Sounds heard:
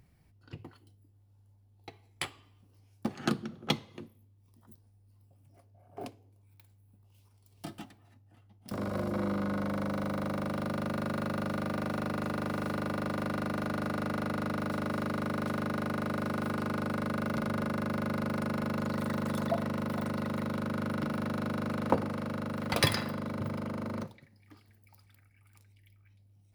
coffee machine, cutlery dishes